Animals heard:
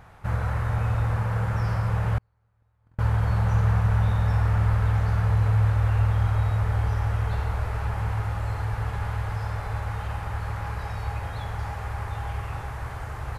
Gray Catbird